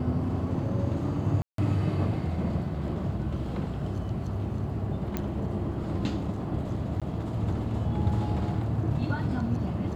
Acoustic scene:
bus